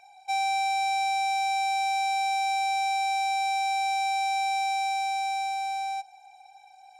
EBow Guitar G4 RS
Sample of a PRS Tremonti guitar being played with an Ebow. An Ebow is a magnetic device that causes a steel string to vibrate by creating two magnetic poles on either side of the string.